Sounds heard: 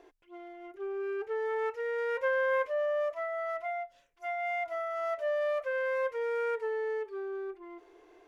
wind instrument and woodwind instrument, musical instrument, music